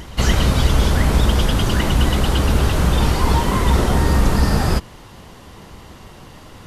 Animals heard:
Boat-billed Flycatcher